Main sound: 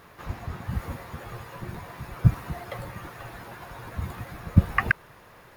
sneeze